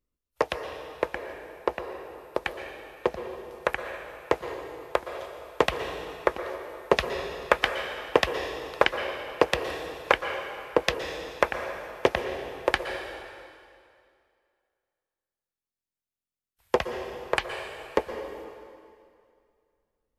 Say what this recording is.
footstep girl
A girl walk
girl, people, footstep